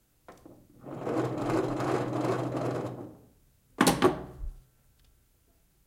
Vanha, puinen seinäpuhelin. Puhelimen kampea, veiviä kierretään, luuri ylös ja alas. Välillä pelkkä kiertoääni, välillä myös pirinää. Erilaisia. (L.M. Ericsson & Co. Trade-Mark, Stockholm).
Paikka/Place: Suomi / Finland / Helsinki, Lauttasaari
Aika/Date: 31.08.1983
Suomi, Soundfx, Receiver, Luuri, Field-Recording, Landline-telephone, Veivi, Phone, Crank, Tehosteet, Finland, Veivipuhelin, Dial, Kampi, Ring, Finnish-Broadcasting-Company, Handle, Yle, Yleisradio, Puhelin, Telephone